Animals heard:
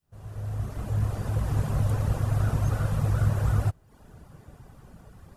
American Crow